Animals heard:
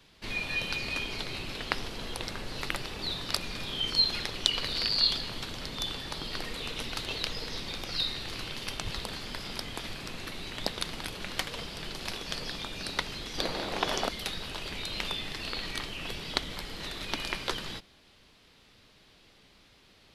Apapane, Iiwi